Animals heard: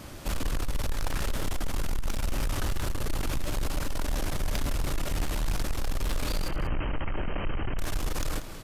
Eastern Wood pewee